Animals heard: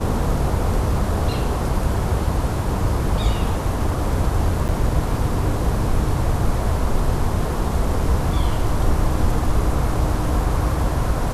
Yellow-bellied Sapsucker